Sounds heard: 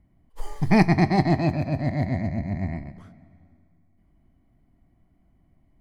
laughter, human voice